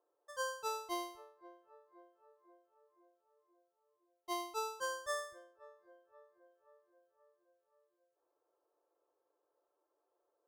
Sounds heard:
ringtone, telephone, alarm